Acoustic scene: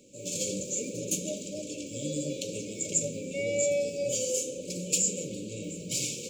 cafe